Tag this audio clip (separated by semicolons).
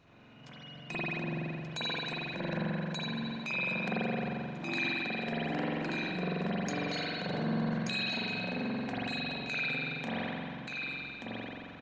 crystal; glass; glasses; kitchen